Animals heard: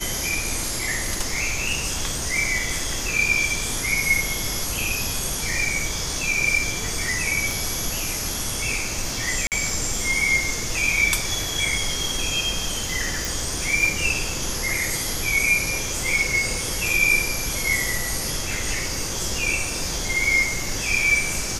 Amazonian Grosbeak, Hauxwell's Thrush